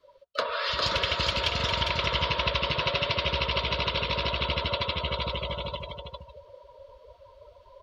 A lawn tractor starting up